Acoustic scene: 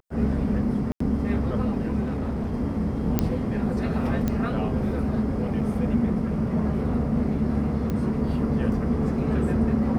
subway